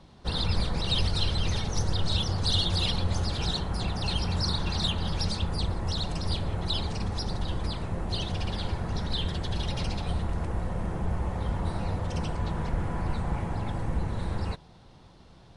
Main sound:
bird chirp